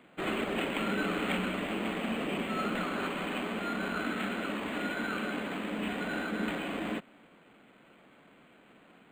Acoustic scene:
park